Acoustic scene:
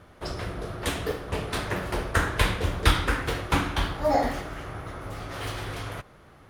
elevator